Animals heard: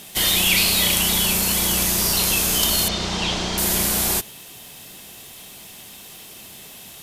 Black-throated Green Warbler, Red-eyed Vireo, Rose-breasted Grosbeak, Veery, Wood Thrush